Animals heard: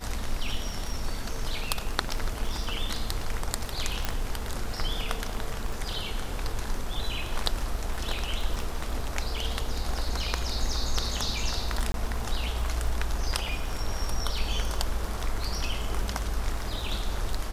Black-throated Green Warbler, Ovenbird, Red-eyed Vireo